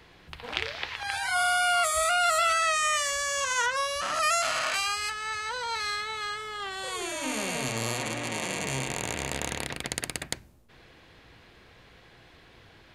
creak - front door 01
A door with creaky hinges being opened slowly.